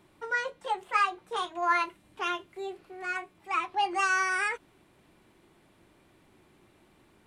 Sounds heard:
speech, human voice